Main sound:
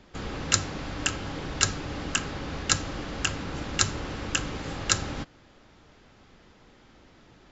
valve